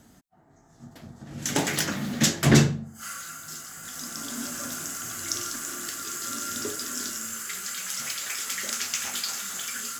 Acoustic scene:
restroom